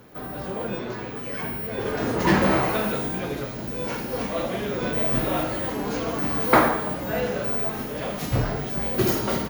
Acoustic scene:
cafe